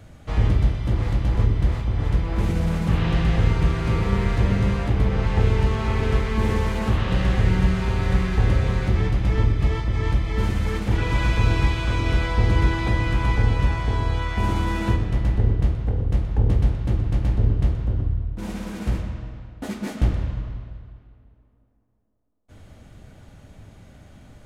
Military tank music
A military song for a game or a film. If you use it please let me now - but you don't have to of course.
movie, orchestral, film, cinematic, strings